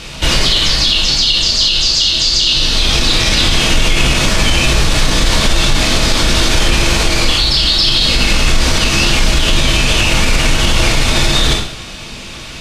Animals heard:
American Robin, Black-throated Blue Warbler, Chestnut-sided Warbler, Mourning Warbler, Ovenbird, Scarlet Tanager